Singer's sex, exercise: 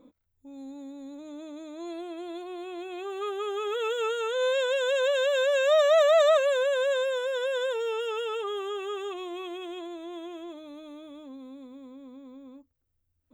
female, scales